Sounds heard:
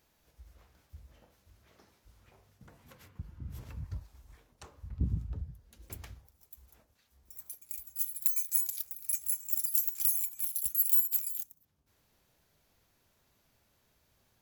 footsteps, keychain